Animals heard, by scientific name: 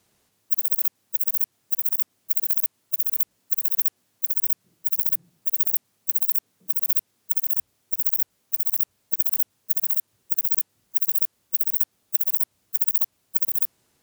Platycleis albopunctata